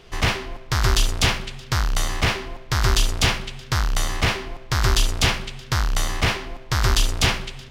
Electronic Percussion Loop